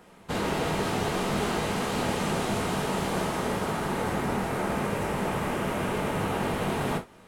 Sound of mediterranean sea in the beach of Gandía in an afternoon of a day of November with calm weather. You can hear the waves and the wind with some sounds of steps of people walking in the shore.
Gand, beach, shore, a, mediterranean